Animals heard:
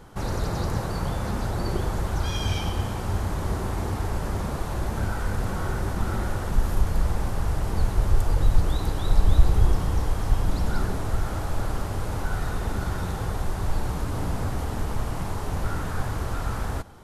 American Crow, American Goldfinch, Blue Jay